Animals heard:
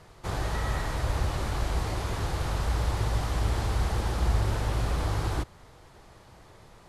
unidentified bird